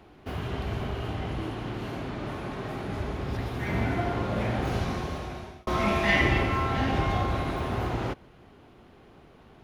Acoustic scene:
subway station